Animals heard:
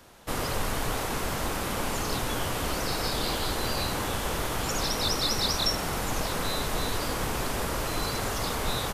Dusky Flycatcher, MacGillivray's Warbler, Mountain Chickadee